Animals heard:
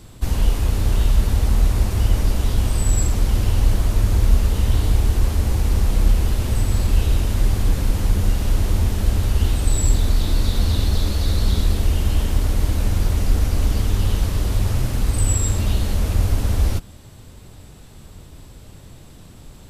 American Goldfinch, Hermit Thrush, Ovenbird, Red-eyed Vireo